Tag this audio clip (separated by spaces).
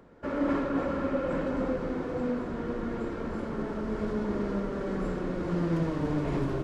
Locomotive Metro Moscow Subway train Transport Transportation Travel underground